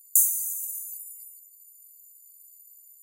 just a ride cymbal